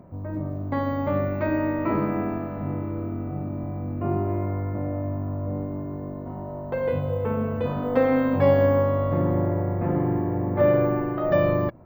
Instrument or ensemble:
solo piano